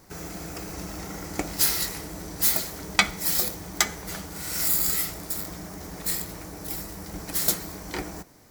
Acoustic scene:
kitchen